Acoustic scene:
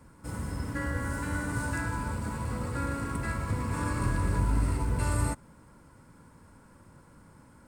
car